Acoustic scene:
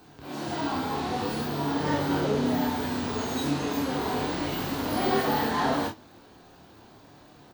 cafe